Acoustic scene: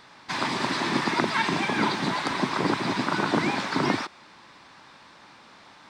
park